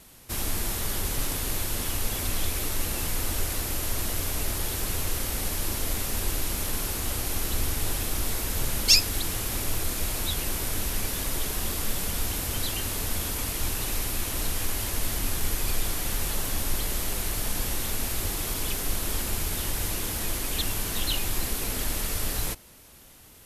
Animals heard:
Hawaii Amakihi, House Finch